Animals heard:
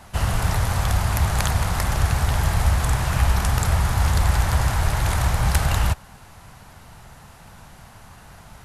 Veery